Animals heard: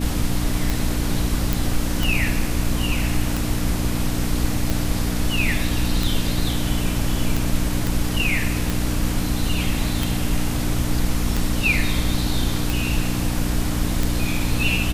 Veery